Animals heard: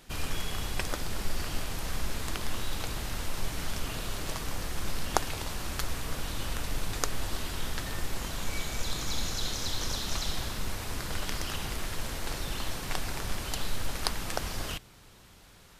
Hermit Thrush, Ovenbird, Red-eyed Vireo